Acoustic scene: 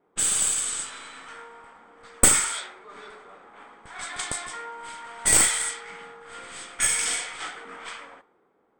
cafe